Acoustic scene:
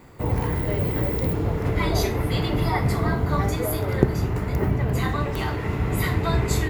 subway